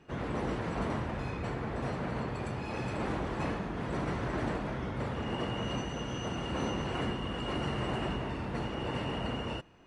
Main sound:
drip